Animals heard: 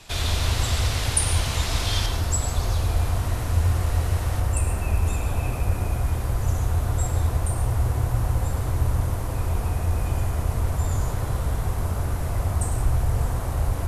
Tufted Titmouse, unidentified bird